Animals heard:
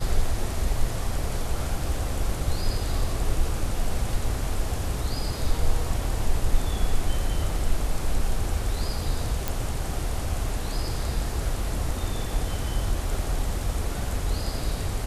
Black-capped Chickadee, Eastern Phoebe